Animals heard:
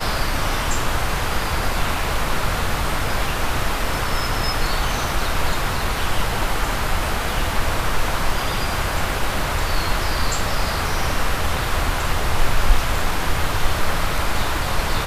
Black-throated Blue Warbler, Black-throated Green Warbler, Ovenbird